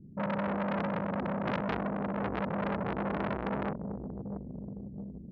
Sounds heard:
microwave, phone ringing, running water